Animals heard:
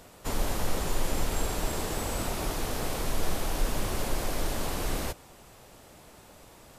Golden-crowned Kinglet